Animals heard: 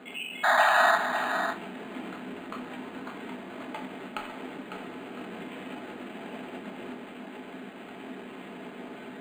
Black-throated Green Warbler, Blue-headed Vireo, Rose-breasted Grosbeak